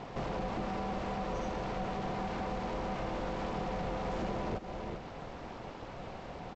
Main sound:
fan